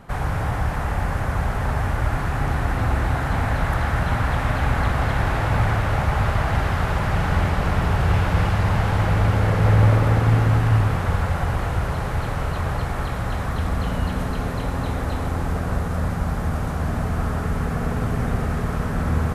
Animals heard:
Northern Cardinal